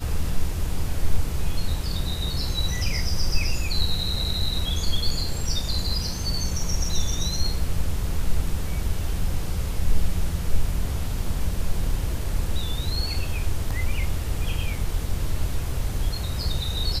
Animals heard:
American Robin, Eastern Wood pewee, Winter Wren